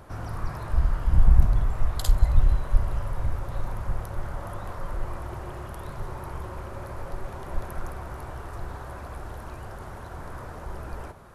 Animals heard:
Northern Cardinal, Song Sparrow